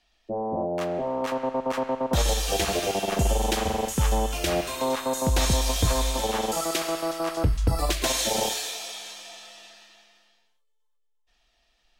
Someone in my classroom is making some parodic tv game based on the french "questions pour un champion". He asked me to make the jingle and here's the result.